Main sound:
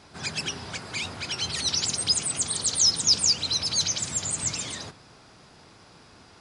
shout